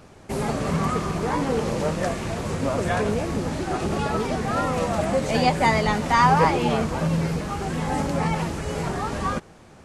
zoo waitinginline
Walking through the Miami Metro Zoo with Olympus DS-40 and Sony ECMDS70P. Waiting in line outside the zoo.
animals, field-recording, zoo